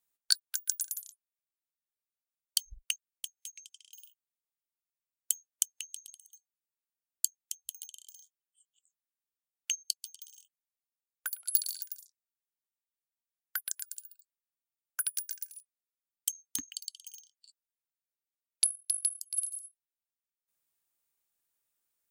Bouncing Shell Casings (Various Sizes)
Shell casings being dropped onto a tiled floor. I got some shell casings from a local shooting range and recorded the sound of various sized casings bouncing on a tiled floor. I used a USB condenser mic (Samson CO1U Pro) with Audacity. The section of floor I dropped the shells onto was surrounded by acoustic panels to dampen the echos. A couple times the casing bounced into the mic stand, but I've left them in because they're still useful. There was some background noise caused by my computer which I removed with Audacity.
bullet, 9mm, casing, dropped, gun, shell, game, 357, bouncing, magnum, rifle, bounce, 762